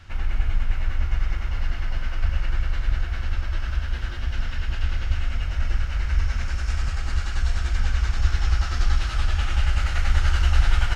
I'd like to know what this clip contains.
A stereo field-recording of a narrow-gauge steam train (Blanche) powering uphill on the Ffestiniog Railway. Rode NT-4 > FEL battery pre-amp > Zoom H2 line in.